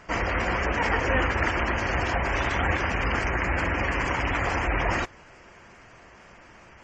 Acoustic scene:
park